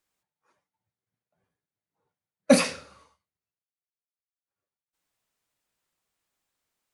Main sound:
sneeze